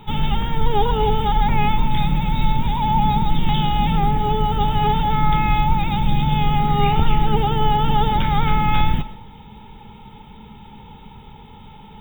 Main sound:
mosquito